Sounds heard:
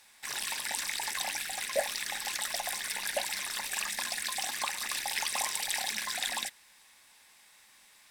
stream, water